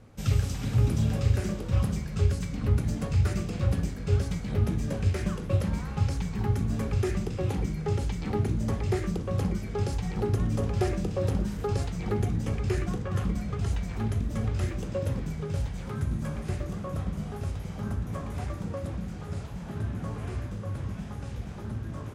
Musikmesse 2011 Walkaround
Binaural recording during a short walk-around at Musikmesse 2011. Recording chain - Panasonic wm-61a capsules - Edirol R09-HR recorder.
binaural, crowd, live, music, musikmesse, trade-show